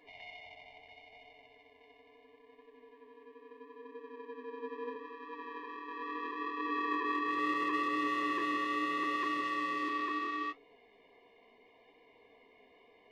Digital Modulation and Feedback 03
Feedback and interferences for sound designers and sound artists
Experimentation, Feedback, Induction, Interference, Modulation, Noise, Sound-Design